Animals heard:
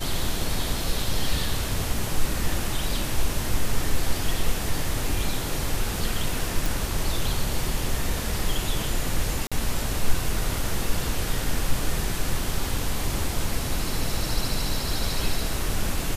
Blackburnian Warbler, Blue Jay, Ovenbird, Pine Warbler, Red-eyed Vireo